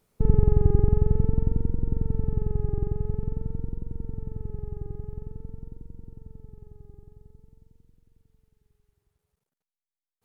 This sample was created using a Moog Sub Phatty and recorded into Ableton Live.
modulation, synthesis, effect, additive, synth, sound-design, sfx, fx, distorted, noise, digital, distortion